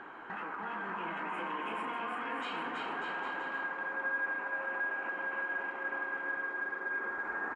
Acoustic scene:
subway station